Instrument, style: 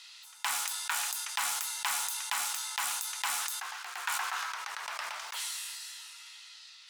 drum kit, punk